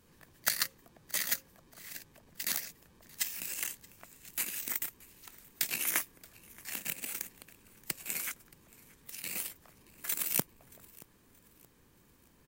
pencil sharpener
Sharpening a pencil with a hand sharpener.
sharpener, writing